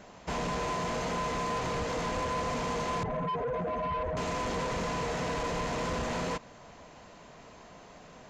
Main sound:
fan